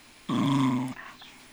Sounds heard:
dog, domestic animals and pets, animal